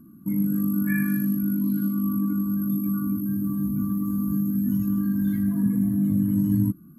SFX MAGIC APPORTATION
for a magic effect
APPORTATION, SFX